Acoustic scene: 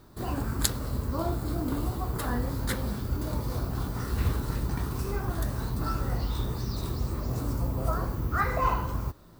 residential area